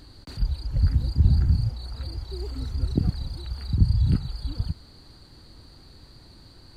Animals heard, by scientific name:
Gryllus campestris